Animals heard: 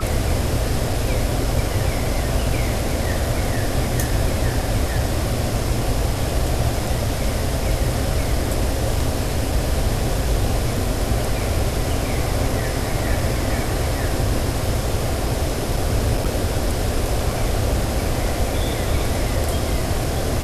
Northern Cardinal